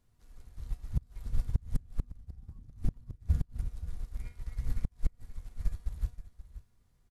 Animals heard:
Canada Goose, Mallard